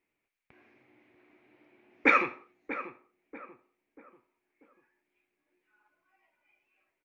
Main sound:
cough